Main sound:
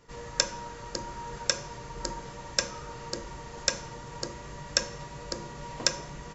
valve